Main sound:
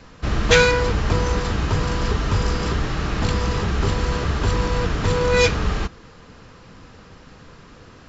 slide rail